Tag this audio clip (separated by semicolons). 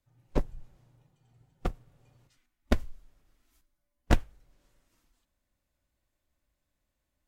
bump; colliding; hit; people; push